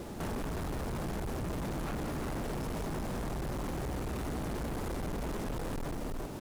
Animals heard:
Canada Goose